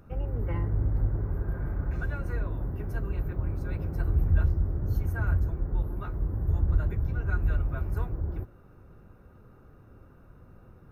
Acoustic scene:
car